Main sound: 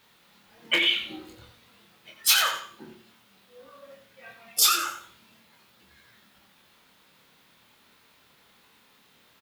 sneeze